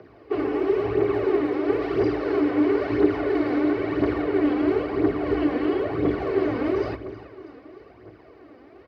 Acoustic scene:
subway